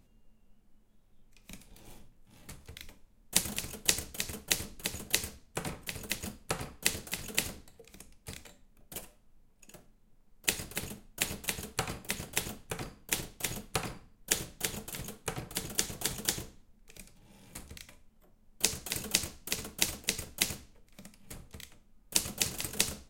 Sound of me typing on my old typewriter (the model is Hermes 3000) ranging from fast-paced typing to single letters, the margin bell ringing, scrolling the paper up and down... Recorded on my Zoom H5 Stereo Mic